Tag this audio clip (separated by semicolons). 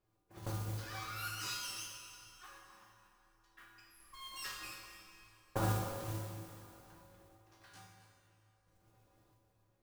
bathroom; close; deadbolt; door; handle; open; restaurant